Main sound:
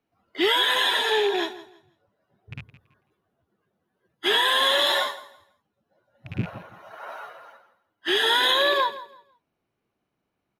sigh